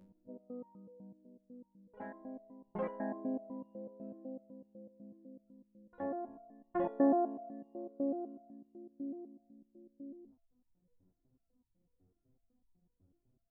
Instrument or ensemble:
electric guitar